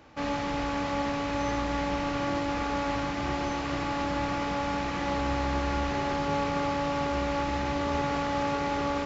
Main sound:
fan